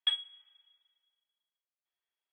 This is part of a multisampled pack.
The chimes were synthesised then sampled over 2 octaves at semitone intervals.
chime, metallic, one-shot, short, synthesised